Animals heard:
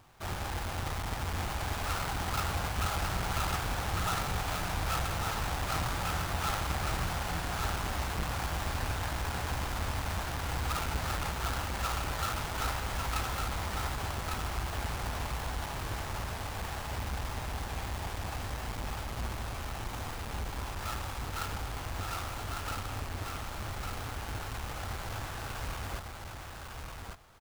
American Crow, Gray Catbird